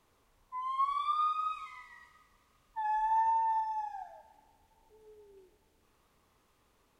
Gibbons-Kao Yai National Park
Family of White-Handed Gibbons, recorded in Kao Yai National Park, Thailand.
Thai, Kao-Yai-National-Park, Kao, Yai, nature, rain, tree, field-recording, Hylobates, gibbon, natural, tropical, primate, ape, hoot, monkey, jungle, beast, tropic, call, Park, Thailand, forest, lar, White-handed-gibbon, National, trek, animal